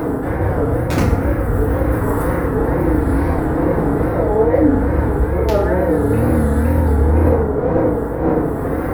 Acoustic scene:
street